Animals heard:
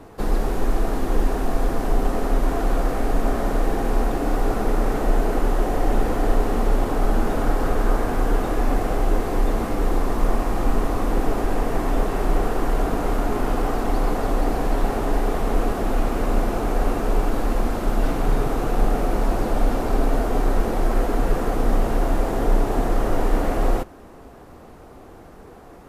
Common Yellowthroat